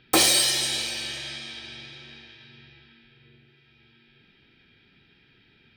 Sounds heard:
crash cymbal, cymbal, percussion, musical instrument, music